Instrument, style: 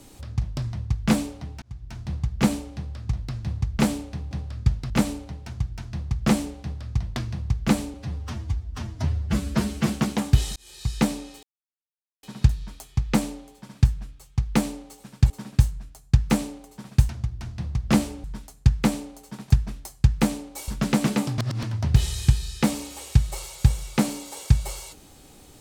drum kit, rock